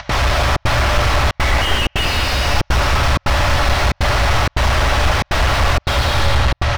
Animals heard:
Black-throated Green Warbler, Blue-headed Vireo, Swainson's Thrush